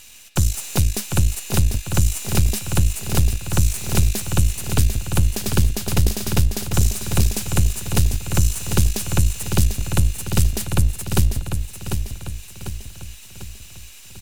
808 Surf drum beat /w cymbals
Surf drum w/cymbals like that used in 1960's surf music using 808 sound. Clean on effects. Cowabunga Dudes!
surf, rock, drum, beat